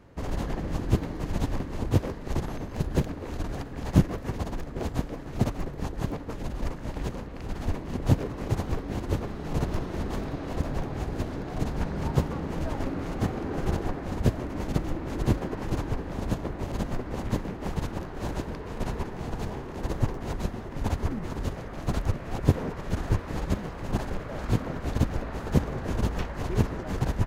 Recorder in pocket
Recorder moving with a moving body that has it in a pocket. Recorded with a Zoom H2.